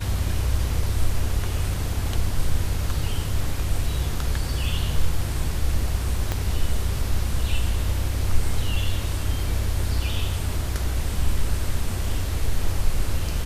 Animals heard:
Hermit Thrush, Red-eyed Vireo